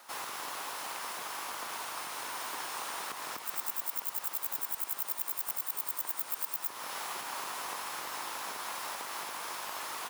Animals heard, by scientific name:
Pholidoptera stankoi